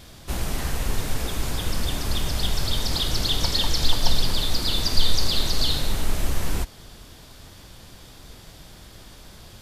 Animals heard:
Ovenbird, Yellow-bellied Sapsucker